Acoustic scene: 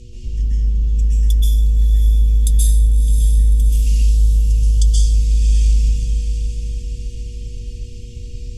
car